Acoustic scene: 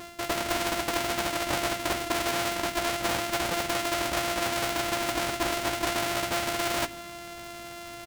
restroom